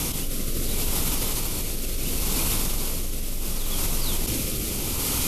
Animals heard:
Yellow-fronted Canary